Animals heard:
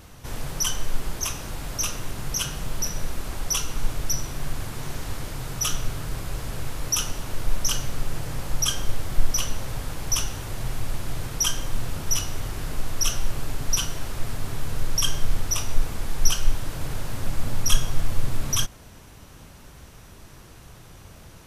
Red Squirrel